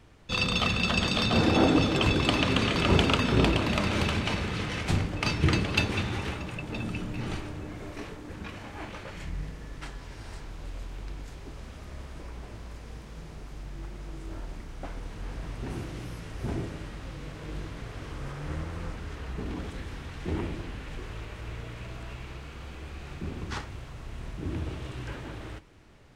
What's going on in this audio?
This is a ferry crossing a river in Germany.